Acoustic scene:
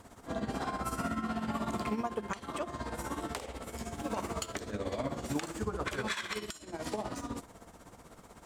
restaurant